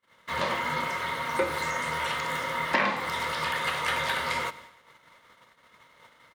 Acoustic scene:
restroom